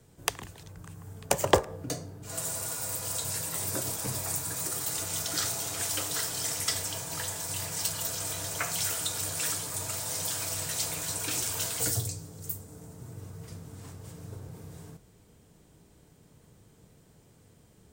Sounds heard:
light switch, running water